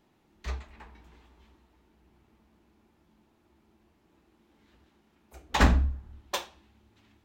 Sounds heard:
door open close, light switch